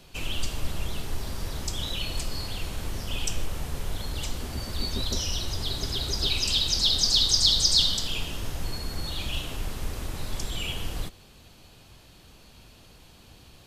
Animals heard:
Black-throated Green Warbler, Ovenbird, Red-eyed Vireo